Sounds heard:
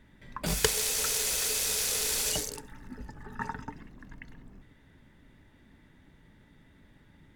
sink (filling or washing), water tap and faucet, domestic sounds and home sounds